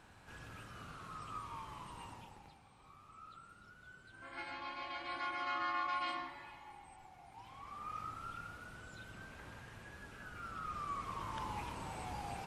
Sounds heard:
motor vehicle (road), siren, vehicle, alarm